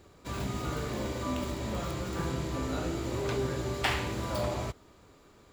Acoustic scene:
cafe